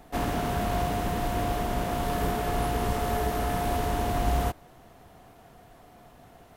Street cleaner with high pressure water. Traffic in the background. Bus. Horn.
20120212